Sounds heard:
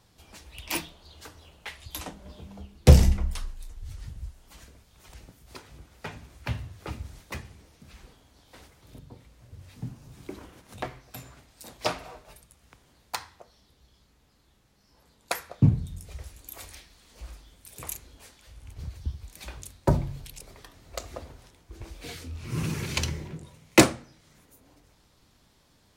door open close, footsteps, keychain, wardrobe drawer open close